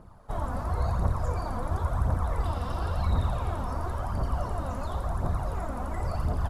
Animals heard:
Gray Catbird, Red-winged Blackbird